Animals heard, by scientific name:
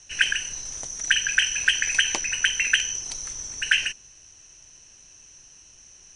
Leptodactylus podicipinus